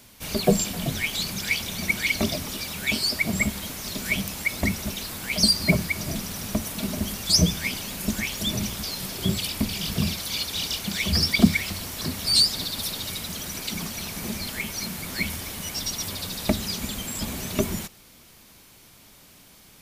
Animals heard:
Meyer's Parrot, Slate-colored Boubou, White-browed Sparrow-Weaver